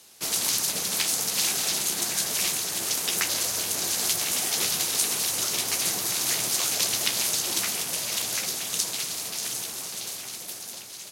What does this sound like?
A recording of rain falling on concrete.